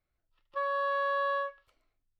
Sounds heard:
wind instrument and woodwind instrument, musical instrument, music